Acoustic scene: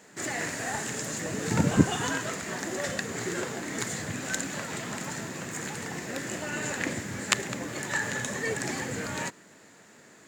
park